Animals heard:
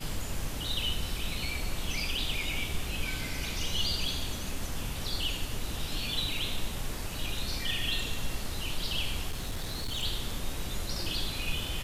American Robin, Black-and-white Warbler, Eastern Wood pewee, Red-eyed Vireo, Wood Thrush